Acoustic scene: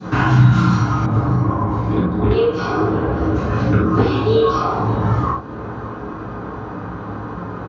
elevator